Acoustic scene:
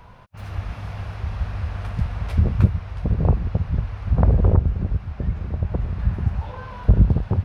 residential area